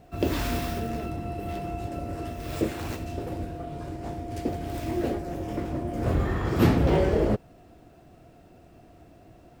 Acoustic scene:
subway